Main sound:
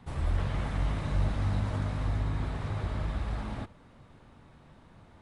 truck